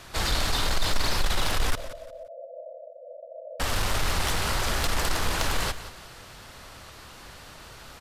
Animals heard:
Ovenbird